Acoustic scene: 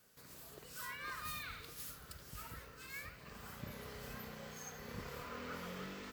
residential area